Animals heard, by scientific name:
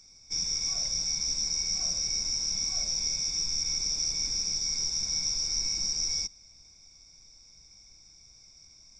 Physalaemus cuvieri